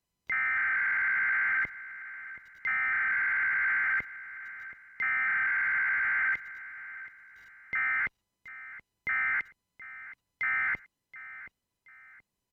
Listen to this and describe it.
This tone represents the hidden code for: tsunami watch
Alert, Emergency, Tsunami, Watch